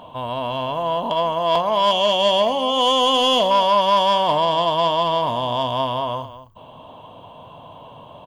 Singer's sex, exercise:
male, arpeggios